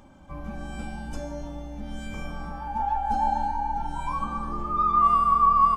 Ghostly music
this is a improvised musical interlude meant to produce a ghostly, shanty, enveloping feeling in the listener. This musical piece is performed on 4 lesser used instruments, recorded in Logic Pro.